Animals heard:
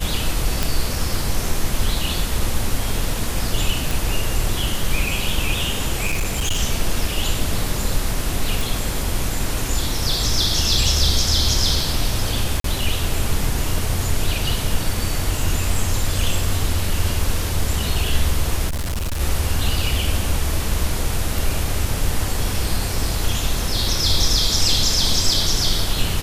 Black-throated Blue Warbler, Blackburnian Warbler, Ovenbird, Red-eyed Vireo, Scarlet Tanager